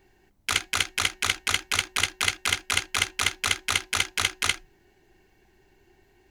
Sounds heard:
camera, mechanisms